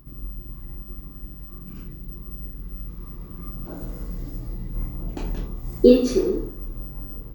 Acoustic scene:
elevator